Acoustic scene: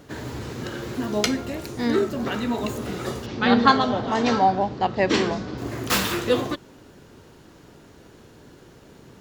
restaurant